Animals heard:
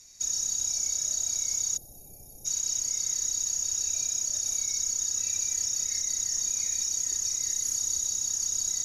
Goeldi's Antbird, Hauxwell's Thrush, Plain-winged Antshrike, Plumbeous Pigeon, Thrush-like Wren